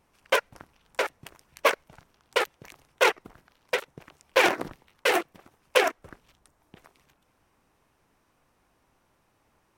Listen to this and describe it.
Outside recording of shoes scrapes on concrete with a KM185, close position.
Foosteps, Shoes, concrete, friction, scraping, scrape, stone, cement, floor